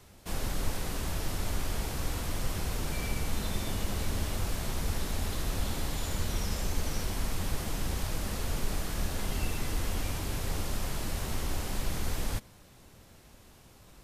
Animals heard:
Brown Creeper, Hermit Thrush, Ovenbird